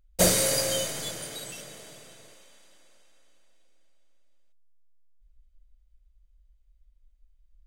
this series is about transition sfx, this is stacked sound effects made with xsynth,dex and amsynth, randomized in carla and layered with cymbal samples i recorded a long time ago
crash, cymbal, hit, impact, noise, riser, sfx, transition, white, woosh